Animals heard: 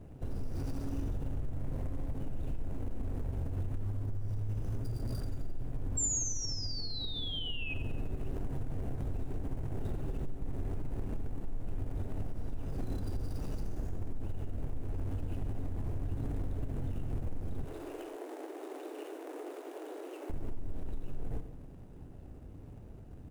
Black-throated Blue Warbler, Black-throated Green Warbler, Red-eyed Vireo